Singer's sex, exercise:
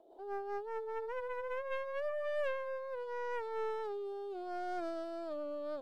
female, scales